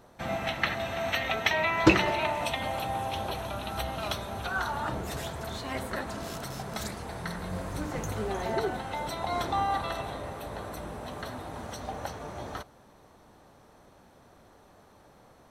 parkhaus rathaus galerie
soundscape in a parking garage that is meant to brighten the atmosphere in the parking garage a bit.
essen, rathaus, parkhaus